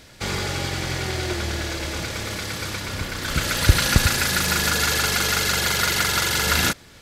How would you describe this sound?
A Hyundai IX35 can be heard.
It is started, runs a bit with isolated revs, and is turned off again.
Before and after startup you can hear the car's control electronics.
Equipment:
Beyerdynamic MCE 86 N(C)
Zoom H4n
File:
Mono
My file naming scheme follows the UCS (Universal Category System) guidelines.